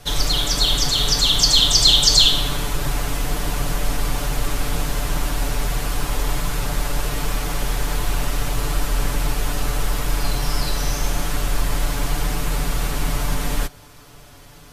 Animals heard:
Black-throated Blue Warbler, Ovenbird